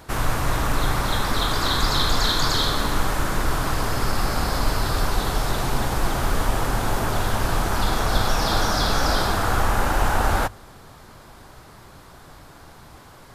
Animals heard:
Ovenbird, Pine Warbler